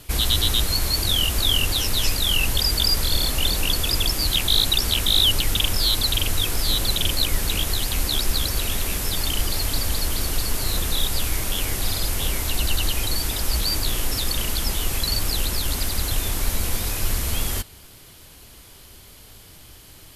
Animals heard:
Eurasian Skylark, Hawaii Amakihi